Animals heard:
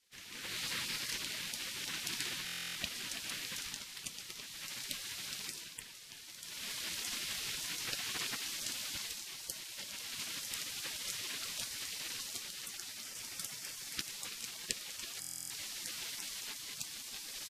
Mourning Warbler, Ovenbird, White-throated Sparrow